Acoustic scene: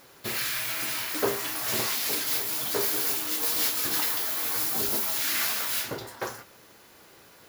restroom